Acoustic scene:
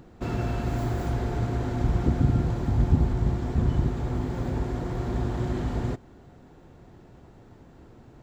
subway